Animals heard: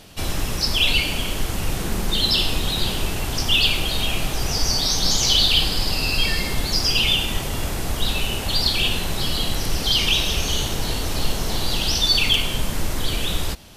Black-throated Blue Warbler, Chestnut-sided Warbler, Ovenbird, Pine Warbler, Red-eyed Vireo, Wood Thrush